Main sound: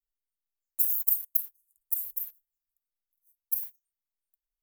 cough